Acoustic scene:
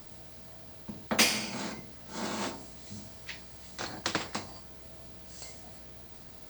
kitchen